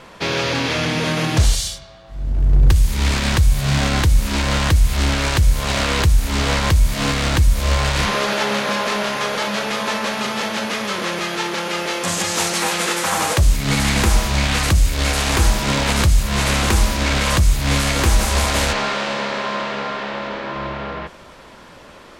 Cyberpunk trailer music part of a series of concept track series called "bad sector"